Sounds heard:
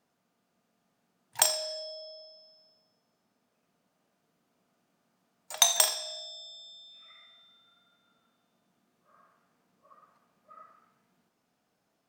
doorbell, door, domestic sounds and home sounds, alarm